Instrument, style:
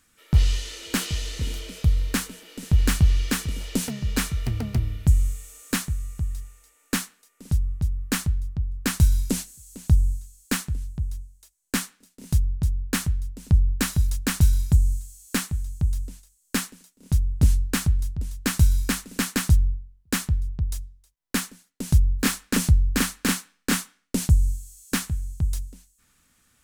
drum kit, funk